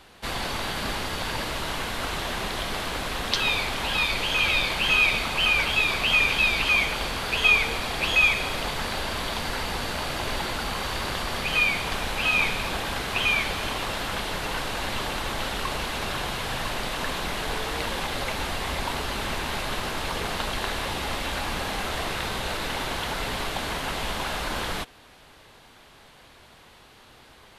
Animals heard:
Brown Jay